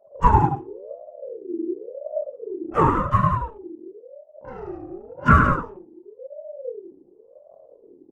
Cão latindo (forte)
Cachorro latindo (forte).
barking, cachorro, latido